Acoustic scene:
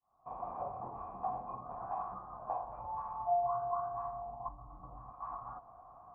elevator